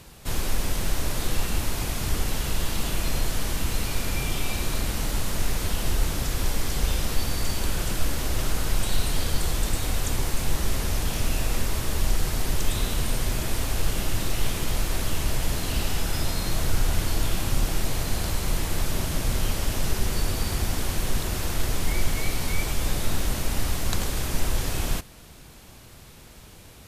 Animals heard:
Black-throated Green Warbler, Eastern Wood pewee, Tufted Titmouse